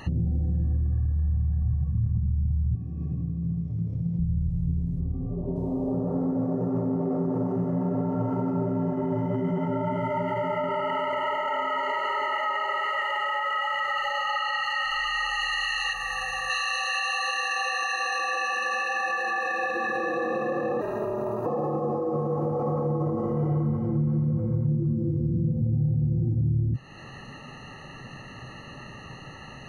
P4+P5 in 37.5 Hz (ambience)
feedback loop going through an improperly connected electrostatic mic, delays, pitch shifters (to justly tuned perfect fourths and perfect fifths), and reverb
ambience, ambient, atmospheric, evolving, feedback, loop